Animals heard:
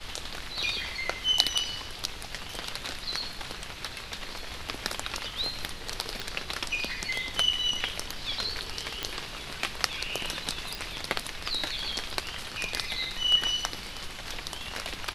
Iiwi, Omao